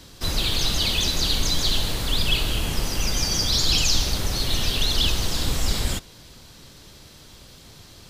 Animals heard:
Black-and-white Warbler, Chestnut-sided Warbler, Ovenbird, Red-eyed Vireo